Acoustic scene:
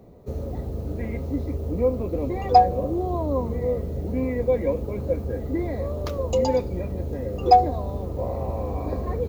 car